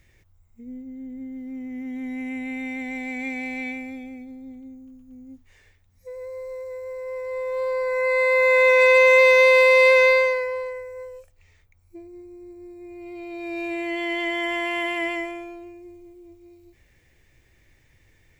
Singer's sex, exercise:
male, long tones